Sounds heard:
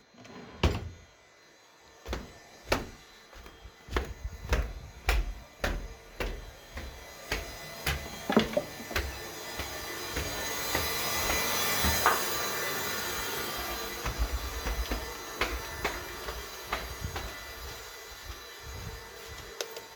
microwave, vacuum cleaner